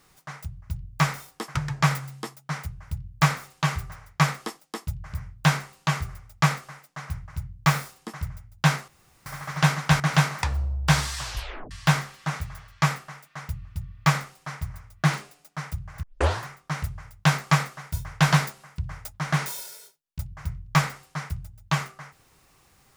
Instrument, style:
drum kit, latin